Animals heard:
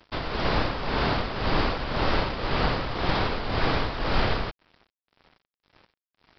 Dusky Flycatcher